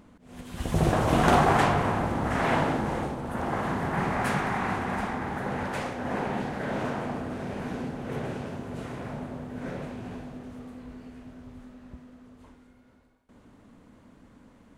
The microphone doesn't move, plagazul runs next to a wavy metal construction work sheet and touches his hand to it.
construction, metal-sheet, resonate, rubbing